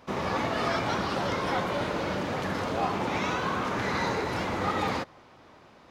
Field Recording Backyard New York
kids playing on school yard, street noise etc.
ambience, city, field-recording, kids, playing